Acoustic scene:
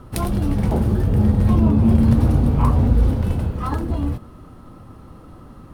bus